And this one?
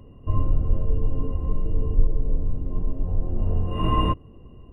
Dark Ambient 018
ambience, ambient, atmos, atmosphere, background, background-sound, dark, soundscape